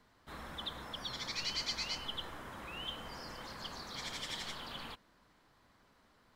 Recorded with Zoom H2 at 7:30 am. Near street-noice with several birds